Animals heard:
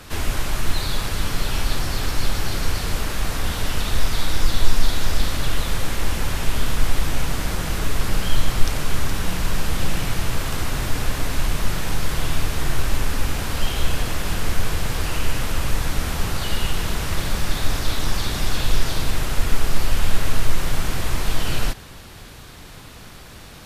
Blue-headed Vireo, Ovenbird, Red-eyed Vireo